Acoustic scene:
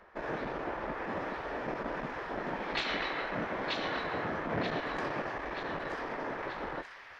residential area